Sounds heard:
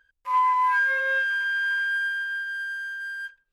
wind instrument and woodwind instrument, musical instrument, music